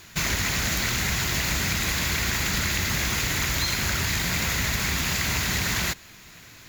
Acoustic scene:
park